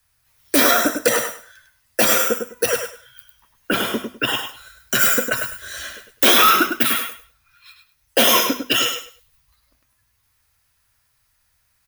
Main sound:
cough